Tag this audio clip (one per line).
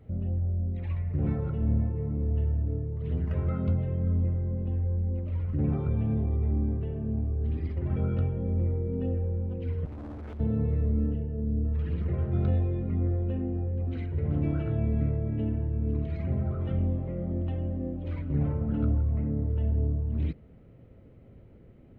run
haunted